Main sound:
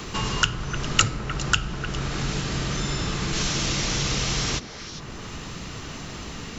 valve